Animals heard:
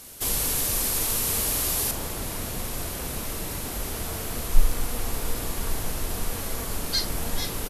Hawaii Amakihi